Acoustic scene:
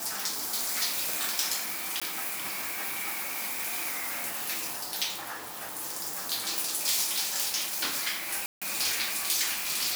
restroom